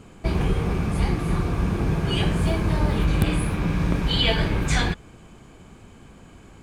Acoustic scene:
subway